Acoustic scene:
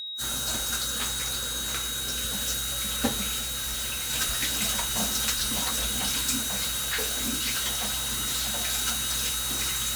kitchen